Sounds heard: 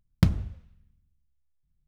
bass drum, drum, percussion, musical instrument, music